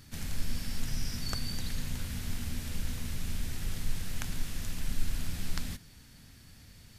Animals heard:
Black-throated Green Warbler